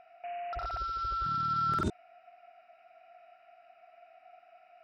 backwards sample clicks beeps
backwards, beep, clicks, computer, keyboard, mix, phone, processed, sample